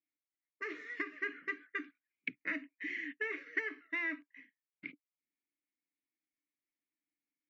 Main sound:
laughter